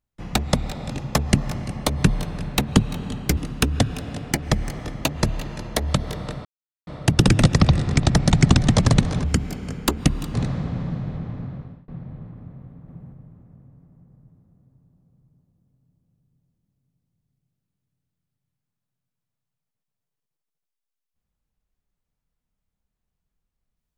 Wood percussion
percussion, percussive, wood